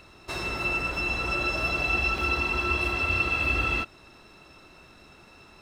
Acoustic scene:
subway station